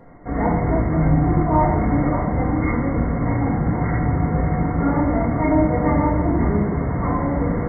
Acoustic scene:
subway